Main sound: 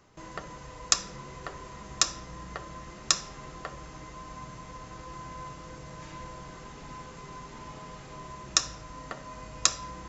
valve